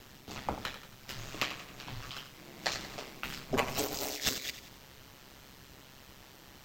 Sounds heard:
footsteps, running water